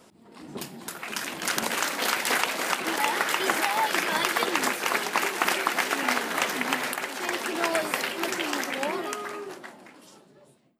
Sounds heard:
applause, human group actions